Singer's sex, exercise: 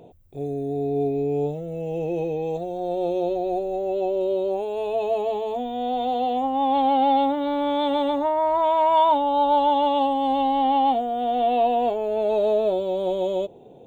male, scales